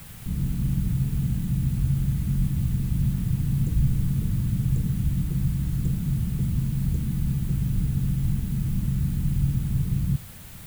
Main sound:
valve